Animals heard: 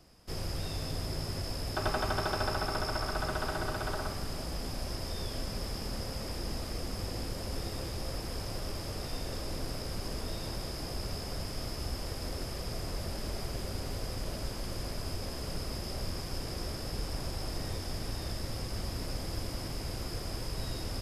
unidentified bird